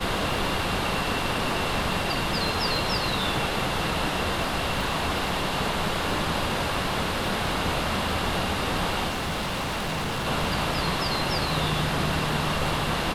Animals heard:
Cabanis's Ground-Sparrow